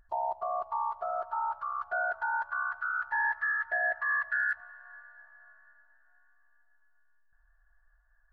Weird phone tones through vocoder